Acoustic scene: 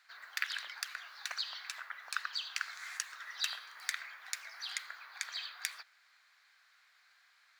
park